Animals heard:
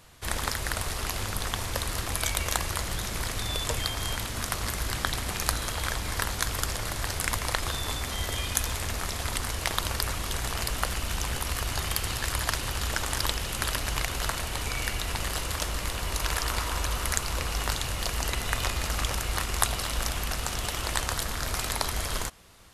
Black-capped Chickadee, Northern Flicker, Wood Thrush